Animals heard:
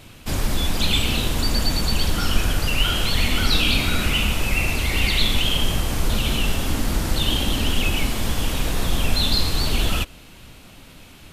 American Crow, Eastern Wood pewee, Red-eyed Vireo, Rose-breasted Grosbeak, Song Sparrow